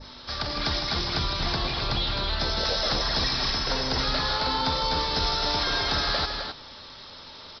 King of the Concrete Jungle Loop
A quick little diddy I threw together to test my new drum kit.